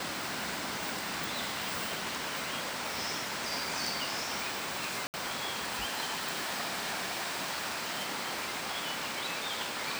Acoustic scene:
park